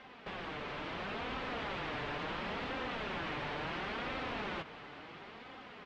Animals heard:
Common Raven